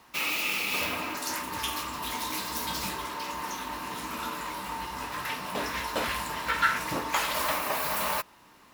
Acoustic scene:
restroom